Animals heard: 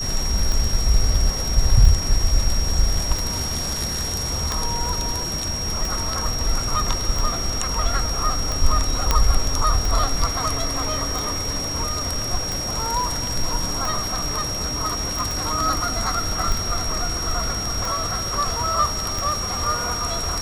Canada Goose